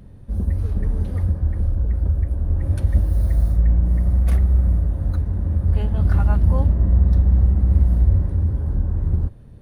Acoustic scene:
car